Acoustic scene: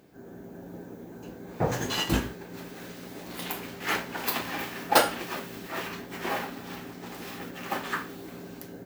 kitchen